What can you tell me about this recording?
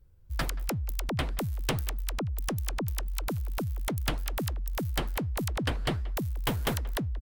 Modular Doepfer Beat
A Beat Made with Modular Synth Doepfer with West Coast Style (FM synthesis, vactrol lopass gate and filter, waveshaping)